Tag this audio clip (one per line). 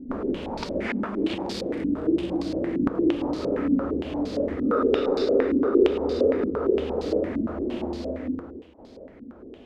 tascam
cigarro
cigarrete
smoking
drug
joint
dr40
field-recording
handheld-recorder